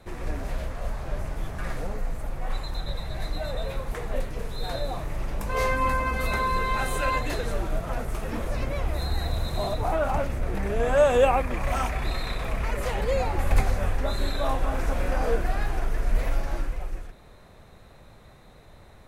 Tràfic a Tanger
This is the traffic sound in the market of Tanger. The police make sound their whistles. The conductors its klaxon. People shout. The recording has taken with a Edirol-09HR.
claxon, hard, market, policeman, tanger, traffic